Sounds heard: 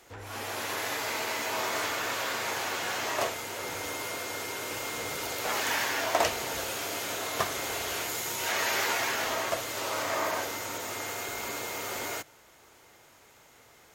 vacuum cleaner